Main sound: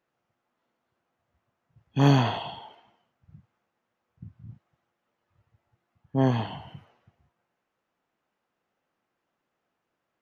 sigh